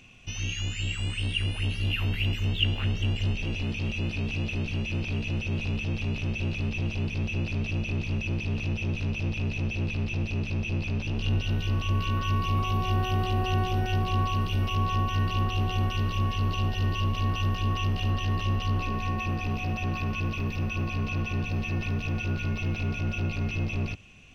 Pad amb 1
Ambient, breakbeat, Dark, Darkwave, Easy, Experimental, Listening, new, Noise, NoiseBient, Noisecore, Psychedelic